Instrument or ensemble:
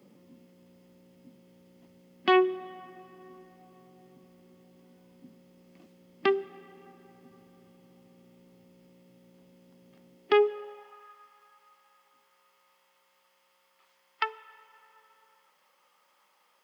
electric guitar